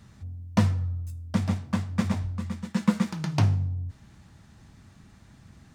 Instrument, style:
drum kit, jazz